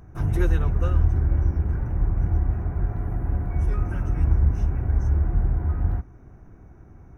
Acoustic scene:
car